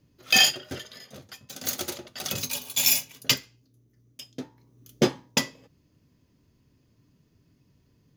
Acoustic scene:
kitchen